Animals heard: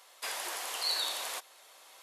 Gray Catbird